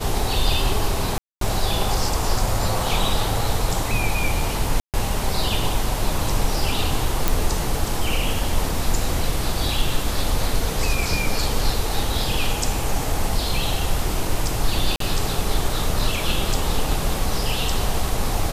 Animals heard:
Blackburnian Warbler, Red-eyed Vireo, Unknown, Unknown Mammal